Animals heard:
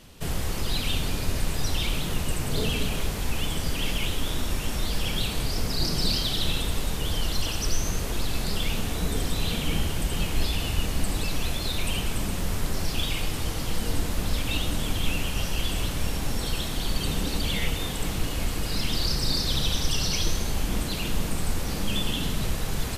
Black-throated Blue Warbler, Black-throated Green Warbler, Mourning Warbler, Red-eyed Vireo, Rose-breasted Grosbeak, Veery